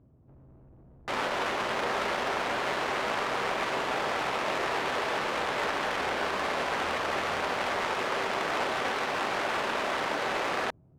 peugot 206 car interior changing gears inside tunnel
Recorded with a Sony PCM-D50 from the inside of a peugot 206 on a dry sunny day.
Driving through the Piet-hein tunnel in Amsterdam.
Changing gears and stuff.
changing, car, interior, 206, tunnel, inside, peugot, gears